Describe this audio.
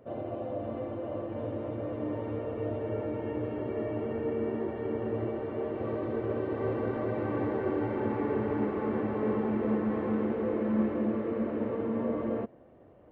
Future Garage (Ambient Textures) 06
Future Garage (Ambient Textures)
Opening/Ending